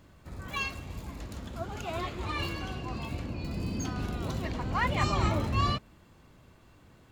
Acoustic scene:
residential area